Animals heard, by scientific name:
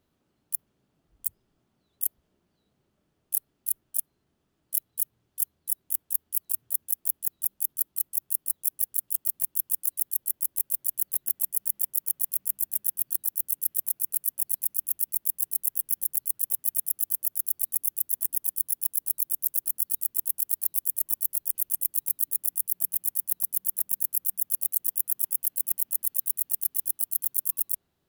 Decticus verrucivorus